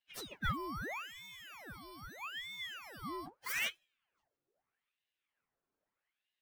Label Printer - Printing a Label
A labeled label-printer printing a small printed label.
electronic, labeled, printer, printing, label, print